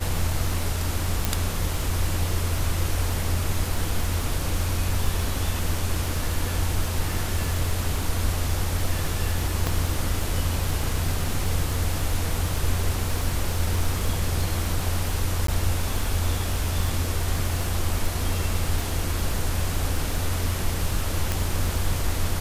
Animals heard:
Blue Jay, Hermit Thrush